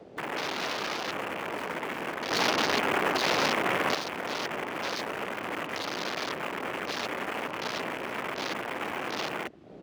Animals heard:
Least Flycatcher